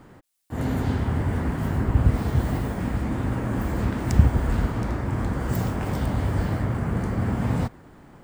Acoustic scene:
residential area